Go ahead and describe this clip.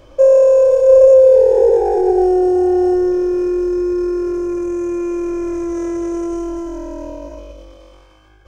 Another time-stretched version of the Expressive Moan in my Sled Dogs in Colorado sound pack. Recorded on a Zoom H2 and processed in Peak Pro 7.